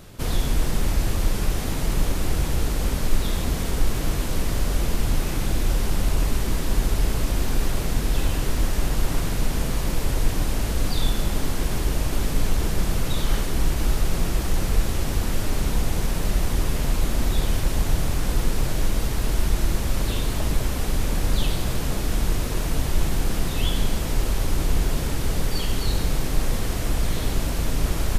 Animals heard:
Blue-headed Vireo